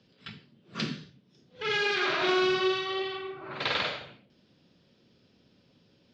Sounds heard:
squeak, door, domestic sounds and home sounds